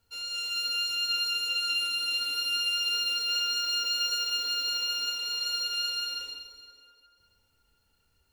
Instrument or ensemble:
violin